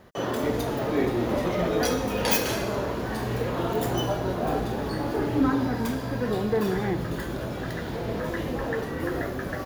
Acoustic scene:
crowded indoor